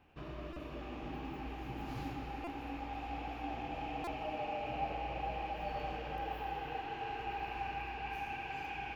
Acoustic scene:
subway station